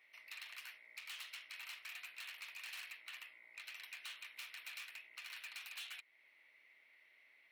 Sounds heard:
keyboard typing